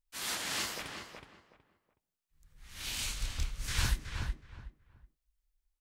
hat take off put on
take, put, hat, off